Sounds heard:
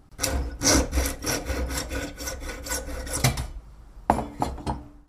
sawing, mechanisms, tools